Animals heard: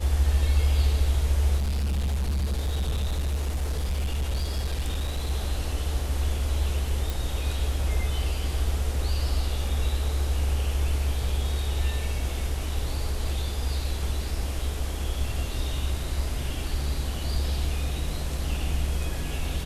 American Robin, Eastern Wood-Pewee, Wood Thrush